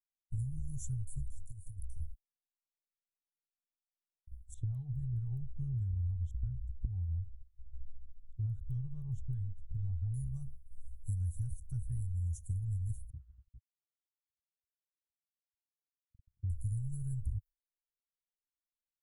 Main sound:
speech